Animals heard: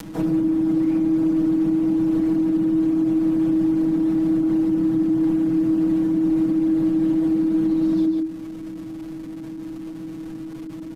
Common Yellowthroat